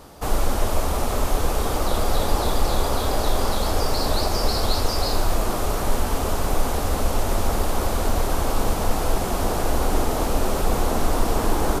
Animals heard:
Common Yellowthroat, Ovenbird